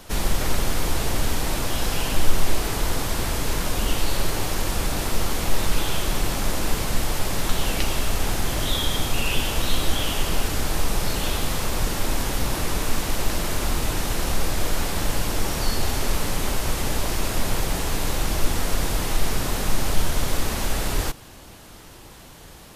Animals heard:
Black-throated Green Warbler, Red-eyed Vireo, Scarlet Tanager